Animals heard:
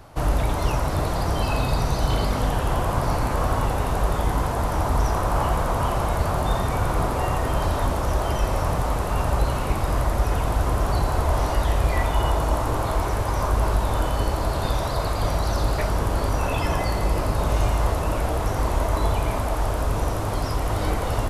Common Yellowthroat, Gray Catbird, Wood Thrush